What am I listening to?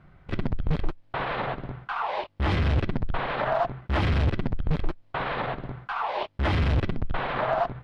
beat pleura fx
a strange beat created by samplers